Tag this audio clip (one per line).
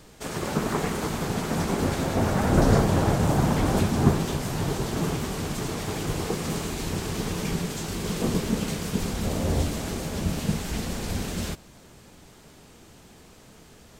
unedited
Thunder
Thunderstorm
Rain
Ontario
Weather
Lightning
Storm
Canada